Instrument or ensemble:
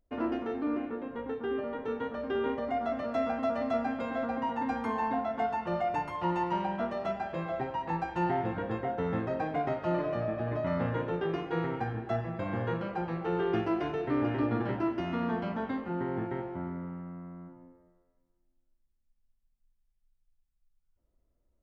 solo piano